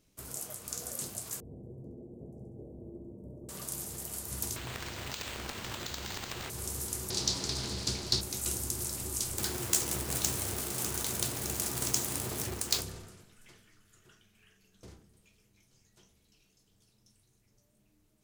Shower On Off
shower turning an & off;
recorded in stereo (ORTF)